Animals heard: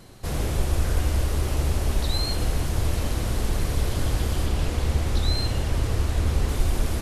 Eastern Wood-Pewee